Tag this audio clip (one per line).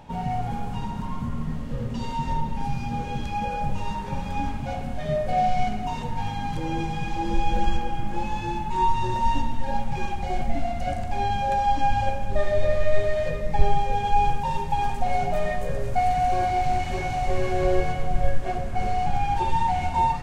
calliope
street
steam
ambience